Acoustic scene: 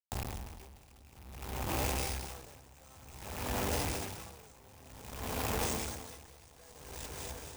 car